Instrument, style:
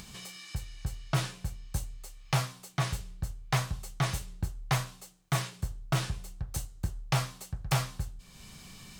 drum kit, rock